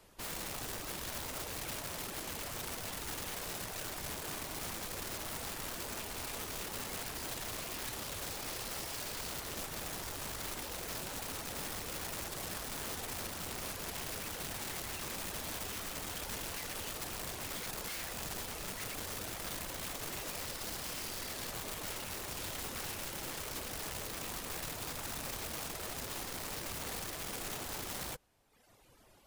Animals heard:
American Robin, Orange-crowned Warbler